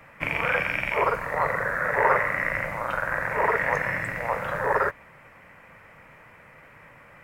Sound sample, taken during night time near a countryside pond. Frogs at their best. Some mosquitos and environment sound are also there.
Sample was taken using Rode Stereo VideoMic PRO.